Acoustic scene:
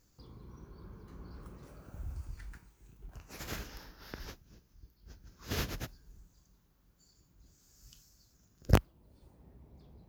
park